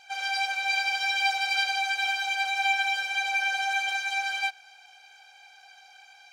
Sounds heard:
bowed string instrument, musical instrument, music